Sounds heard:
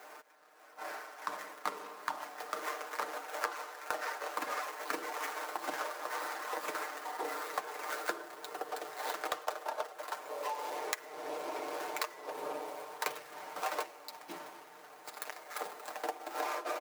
footsteps, window open close